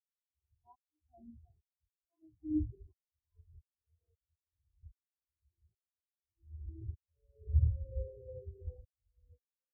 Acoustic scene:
bus